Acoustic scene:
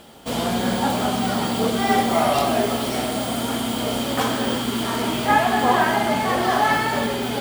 cafe